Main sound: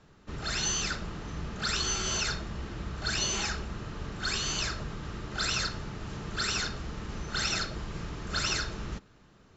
slide rail